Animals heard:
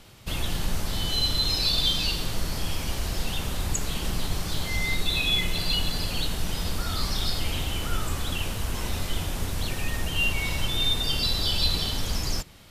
American Crow, Chestnut-sided Warbler, Hermit Thrush, Ovenbird, Red-eyed Vireo